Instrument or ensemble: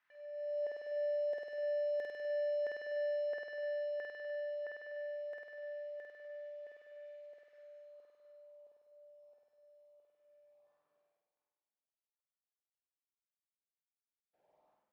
vibraphone